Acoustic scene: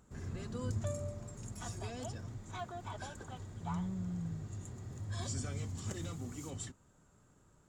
car